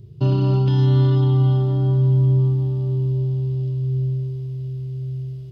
chordal meandering 1
some chords with an impulse response from a pcm 70 reverb
chords, guitar, ambient